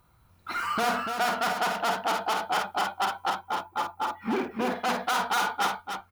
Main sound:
laughter